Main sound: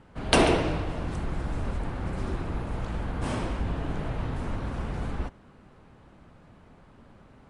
cough